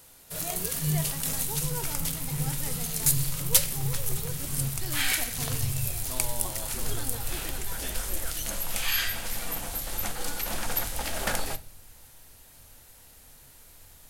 Kyoto-Zoo
Fragments of a day in Kyoto Zoo, caged animals, free-running children.
kids, japan, people, kyoto, zoo, trolley, animals